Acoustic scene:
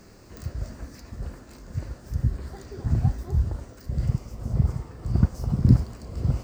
residential area